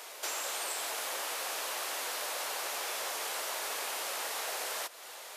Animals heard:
Black-throated Blue Warbler